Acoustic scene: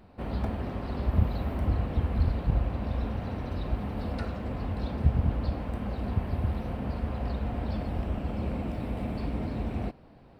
residential area